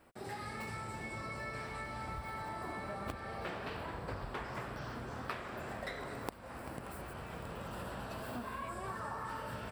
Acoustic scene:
cafe